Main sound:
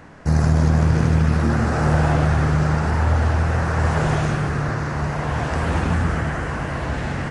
bus